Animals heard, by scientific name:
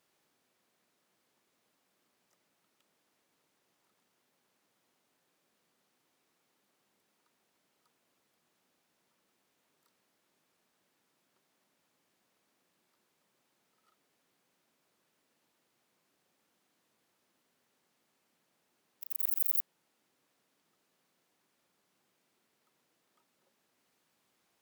Antaxius chopardi